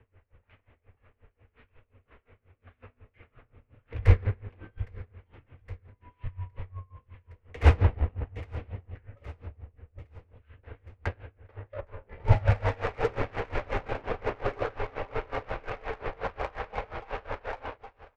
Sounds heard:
door open close, footsteps, toilet flushing